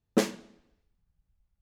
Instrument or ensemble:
snare drum